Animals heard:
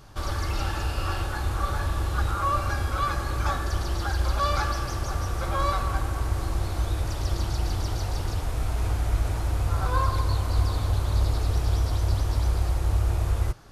American Goldfinch, Canada Goose, Red-winged Blackbird